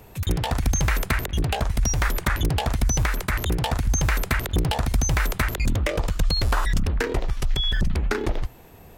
hello this is my TRACKER creation glitchcore break and rhythm sound
overcore, lo-fi, skrech, sci-fi, strange, soundeffect, electronic, sound-design, glitch, anarchy, weird, future, digital, loop, core, experymental, extremist